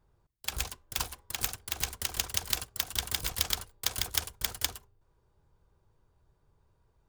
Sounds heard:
typewriter, typing, domestic sounds and home sounds